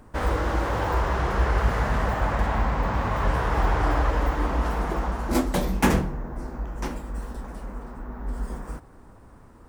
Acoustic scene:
elevator